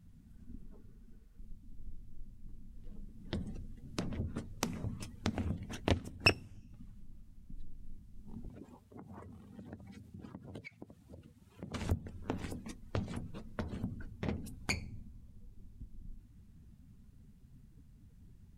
Squeaky trainers on a wooden floor
SofT Hear the Quality